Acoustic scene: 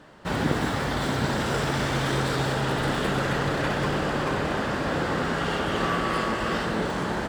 street